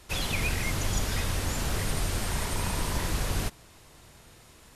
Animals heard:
Buff-throated Saltator